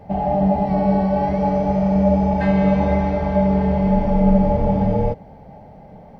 Scary night
Mysterious night at Halloween. Clocks and scary noises
dark, film, halloween, movie, night, Scary